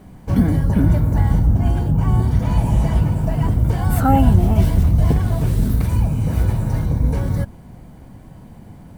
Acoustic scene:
car